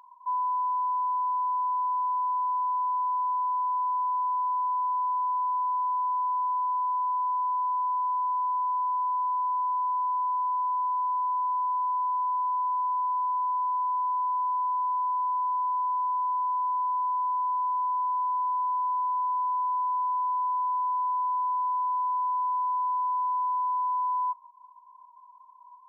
1kHz @ -18dBFS 30 Second
a 1000Hz -18dBFS 30 second line up tone
UK
HZ, LINE, UK, UP, 30, SECOND, K, TONE, 1